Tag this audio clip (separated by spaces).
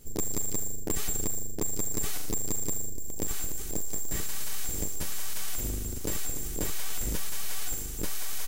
fubar processed